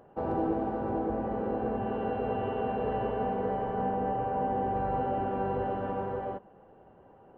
Piano drone
A really haunting drone. I recorded a few chords on a old, out of tune piano with a room mic, then processed it with heavy delay and reverb effects.
ambient, drone, piano, post, rock